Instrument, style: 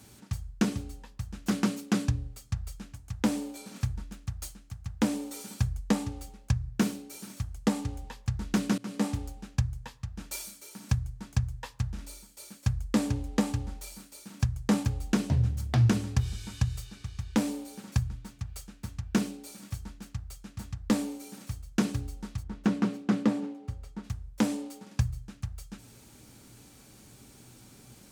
drum kit, rock